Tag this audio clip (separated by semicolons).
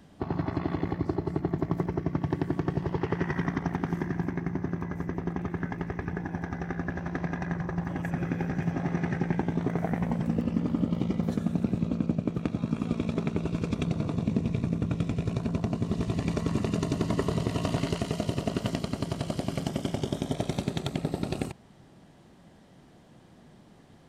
copter; wind